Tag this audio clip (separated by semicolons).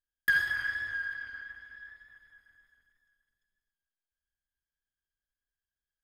250; asdic; atm; audio; ball; game; manipulated; media; melodic; melodyne; microphone; millennia; note; notes; percussive; ping; pong; preamp; processed; sample; scale; sonar; sport; table; technica; tennis; tuned